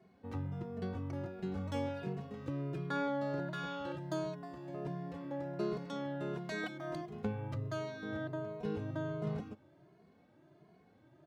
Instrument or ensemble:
acoustic guitar